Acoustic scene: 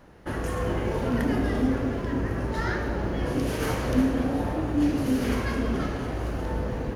crowded indoor